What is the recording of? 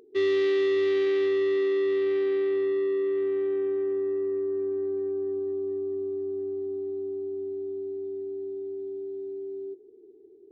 Dist Chr D&G strs 12th up
Fretted 12th fret on both the D (4th) string and the G (3rd) string. Up strum.
chords, distorted, distorted-guitar, distortion, guitar, guitar-chords, lead, lead-guitar